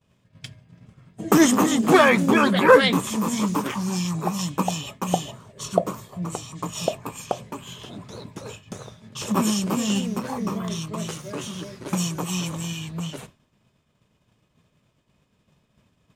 several guns firing
me and a friend making gun sounds with our mouths.